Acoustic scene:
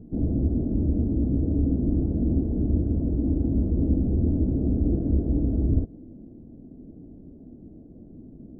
car